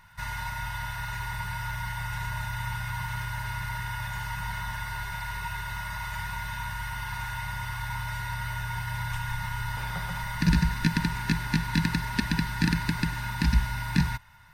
Samsung P80 - 7200rpm - FDB
A Samsung hard drive manufactured in 2004 close up; spin up, writing, spin down.
This drive has 1 platter.
(samsung sp0802n)
samsung, hard, drive, disk, motor, hdd, machine, rattle